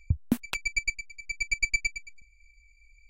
trCJ 8000 loop
Fx from TB303